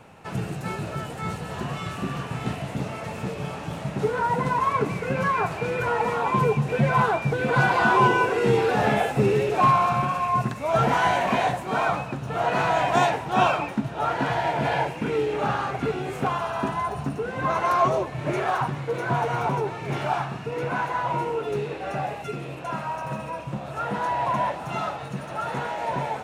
Bogota Demonstration
Recorded in Bogota Colombia on a demonstration of students. The demonstration was for free education. Equipment was a Rode NT-4 Stereo mic thru a Rode Boom and a Fostex FR2.
Woloszy, bildung, Tunk, edjucation, Woloszyn-Mike, t, capital, students, bogota, universidad-national, colombia, universit, parolen, demonstration, free-education, national-university, EDU, estudiantes, demo, Mike-Woloszyn, studenten